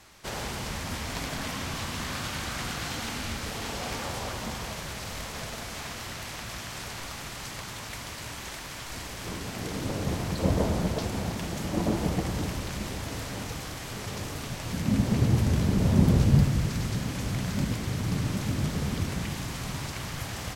About five and a half minutes of mixed rain and thunder.
Some guy yells in the distance at the beginning, mostly clean.
field-recording, rain, thunder